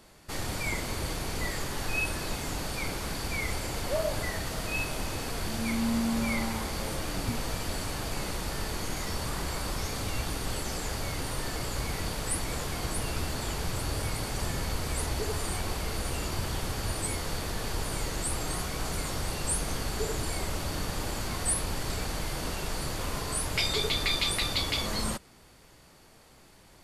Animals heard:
Andean Motmot, Green Jay, Yellow-backed Oriole, unidentified bird